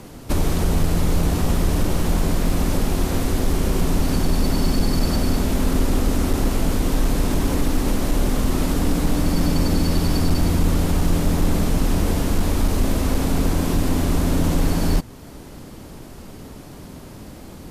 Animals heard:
Dark-eyed Junco